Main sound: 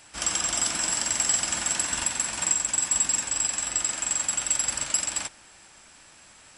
jackhammer